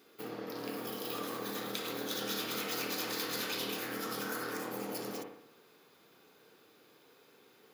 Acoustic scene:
restroom